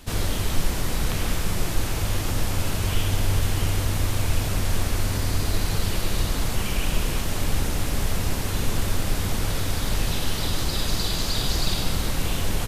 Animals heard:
Ovenbird, Pine Warbler, Red-eyed Vireo